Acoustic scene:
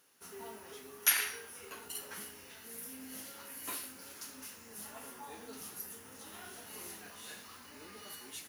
restaurant